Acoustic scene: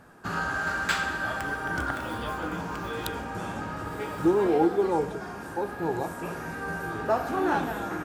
cafe